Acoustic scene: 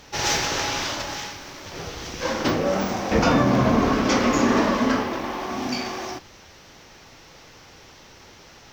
elevator